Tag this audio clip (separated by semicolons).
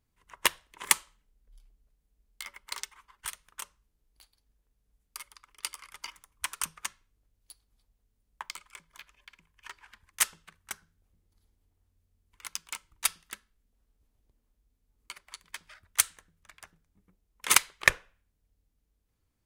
30-06; marksman; dryfire; rack; click; rifle; ammunition; indoors; gunfight; shot; load; ammo; war; spring; bolt; sniper; reload; WW2; gun; cartridges; firearm; Weapon